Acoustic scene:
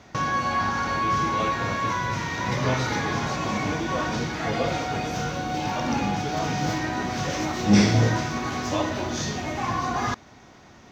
crowded indoor